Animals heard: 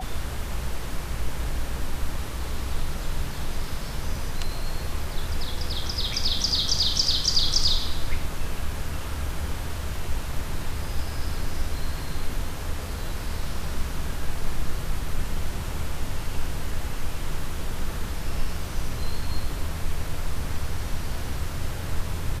Black-throated Green Warbler, Ovenbird